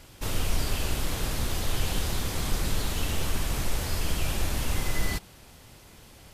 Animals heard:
Hermit Thrush, Ovenbird, Red-eyed Vireo